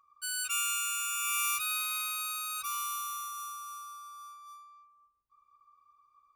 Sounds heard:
harmonica, musical instrument, music